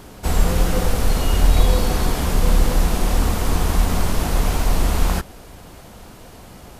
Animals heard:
Hermit Thrush